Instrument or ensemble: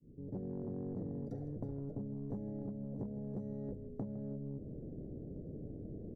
acoustic guitar